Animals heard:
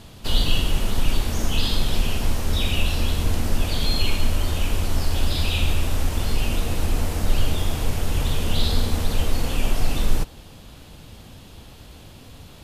Red-eyed Vireo